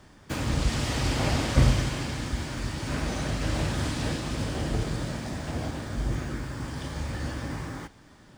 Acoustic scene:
street